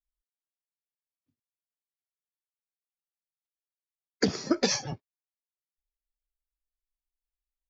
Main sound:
cough